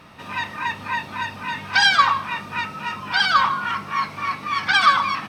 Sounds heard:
bird vocalization and bird call and bird song, bird, wild animals, animal